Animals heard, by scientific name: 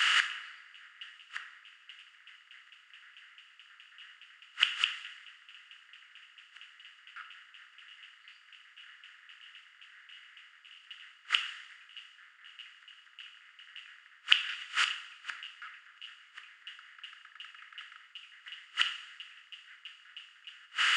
Boana bischoffi, Dendropsophus minutus, Leptodactylus latrans, Sphaenorhynchus surdus